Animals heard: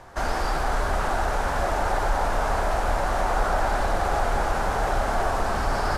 Brown Creeper, Pine Warbler